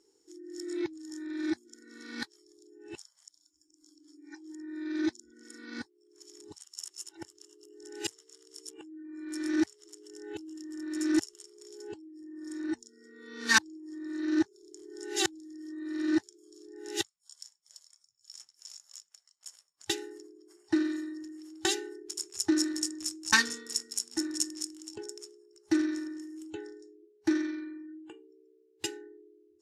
Back and Forth (Plunking and Shaker)
A short mix of forward and reversed plunking on a percussion instrument made of a coconut and steel tabs from Jamaica and some shaker egg behind.